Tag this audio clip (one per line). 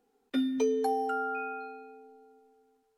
horror
detective
horror-fx
Suspicion
reasoning
horror-effects